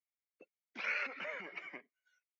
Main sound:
cough